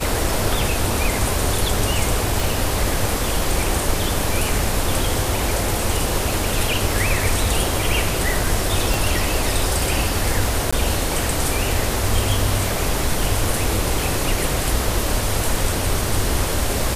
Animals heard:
Black-headed Grosbeak